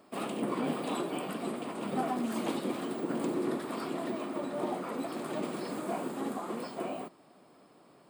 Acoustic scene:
bus